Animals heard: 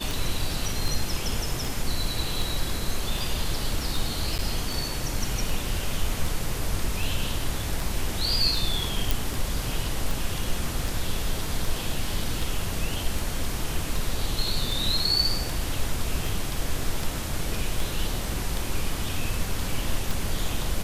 Black-throated Blue Warbler, Eastern Wood pewee, Great Crested Flycatcher, Red-eyed Vireo, Winter Wren